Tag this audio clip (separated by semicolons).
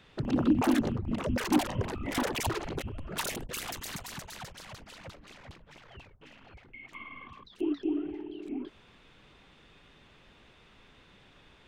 Delay; Experimental; LFO; Synth